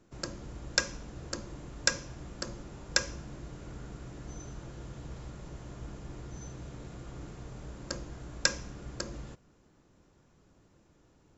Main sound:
valve